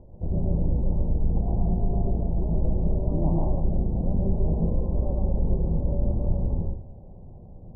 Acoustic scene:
car